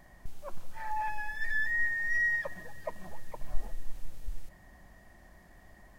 A sample of a bull elk bugling during the fall rut in Colorado